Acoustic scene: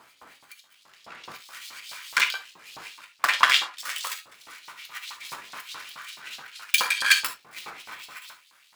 kitchen